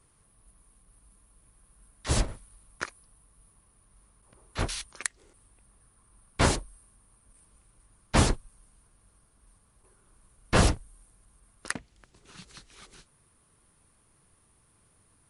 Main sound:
fire